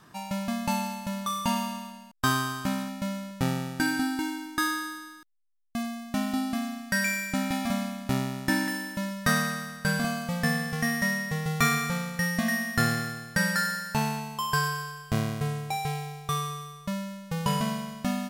Why don't you just DIE
Created via a neural network, science is great huh.
Chiptune 8 bit song
bits, music, electronic, nes, 8-bits, mario, electro, chiptune, beat, techno, loop, 8, house, eight, track, rhytm, bass, song, bit, bassy, sega, rhythmic, gabba, 8-bit